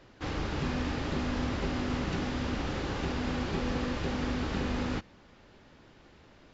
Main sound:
slide rail